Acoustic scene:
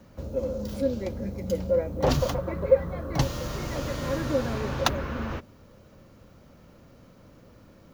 car